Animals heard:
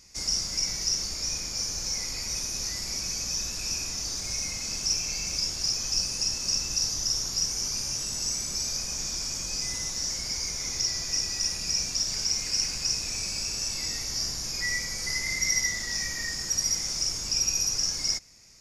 Black-faced Antthrush, Buff-breasted Wren, Hauxwell's Thrush, Thrush-like Wren